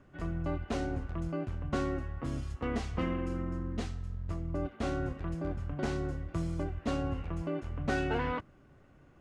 Electric-guitar improvisation on AbletonLive
THis is simple improvisation on my electric-guitar with AbletonLive, where I using sevethy-chords with syncope rythm and melodic solo part.
Key - Em.
Tempo - 117 bpm.
Abletonlive, beautiful, drums, improvisaition, loop, melodical, melodies, riff, song